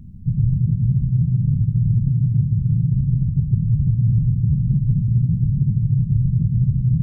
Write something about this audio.
active drone (bass)
"active" drone with lots of low-end movement.
active, bass, drone, low-end, movement